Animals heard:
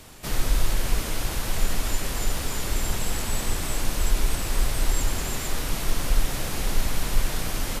Golden-crowned Kinglet